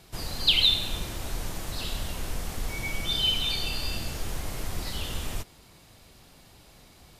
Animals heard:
Blue-headed Vireo, Hermit Thrush, Red-eyed Vireo